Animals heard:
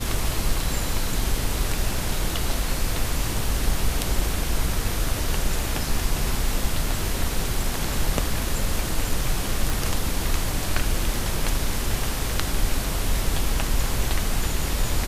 Brown Creeper, Golden-crowned Kinglet